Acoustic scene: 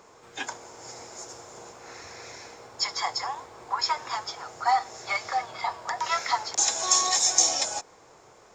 car